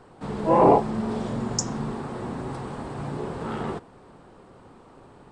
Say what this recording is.
sounds of animals on a garden at the country